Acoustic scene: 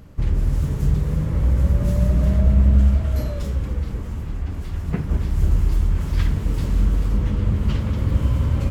bus